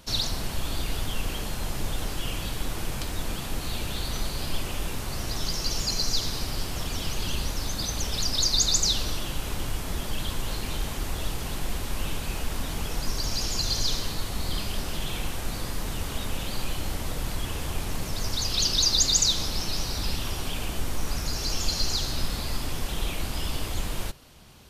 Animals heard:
Black-throated Blue Warbler, Chestnut-sided Warbler, Red-eyed Vireo